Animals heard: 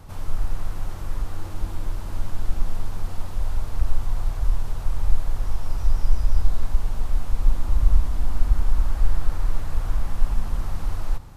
Yellow-rumped Warbler